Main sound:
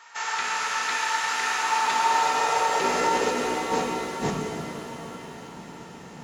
slide rail